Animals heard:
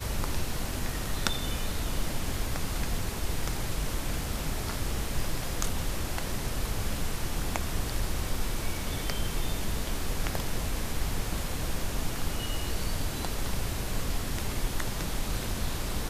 Hermit Thrush